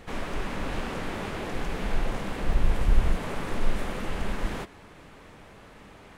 Summer Beach Storm (2)
Ambient recording of waves breaking on the beach at Bournemouth, UK during storm August 2021. Stereo recording 120degrees separation which produces quite a lot of wind noise. Recorded on Zoom H4n Pro using the built in mics.
beach, Bournemouth, cliff, coast, field-recording, ocean, sea, storm, surf, United-Kingdom, waves, wind